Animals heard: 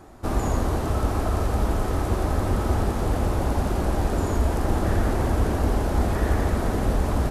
Brown Creeper